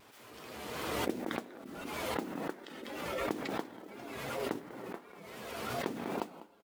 MUS152 high heels walking on hard floor 1 Thy Nguyen
MUS152 high heels walking on hard floor_1 Thy Nguyen
high-heels, walking